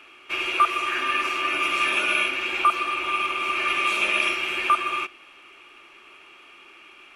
rocket toy 191210
19.12.2010: about. 20.00. rocket toy. M1 supermarket in Poznan.